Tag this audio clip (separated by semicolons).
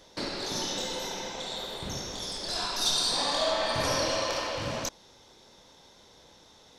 zapatillas; friccion